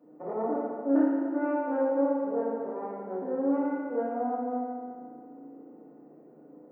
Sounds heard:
brass instrument, musical instrument, music